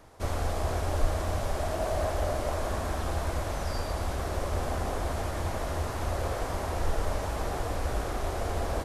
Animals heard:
Red-winged Blackbird